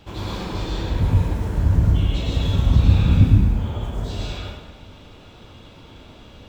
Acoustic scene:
elevator